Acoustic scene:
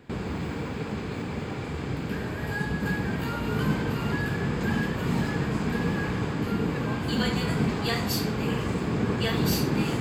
subway